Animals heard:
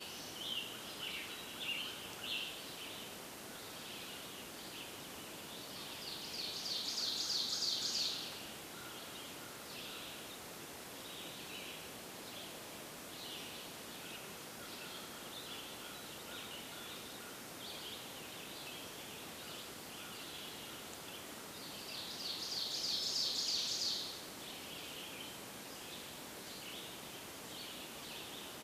American Crow, Ovenbird, Red-eyed Vireo, Scarlet Tanager